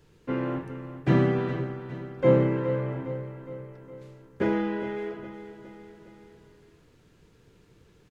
piano charge 8
Playing hard on the lower registers of an upright piano. Mics were about two feet away. Variations.
piano, play-hard, low-register, doom